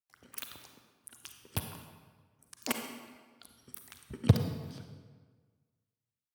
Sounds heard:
chewing and mastication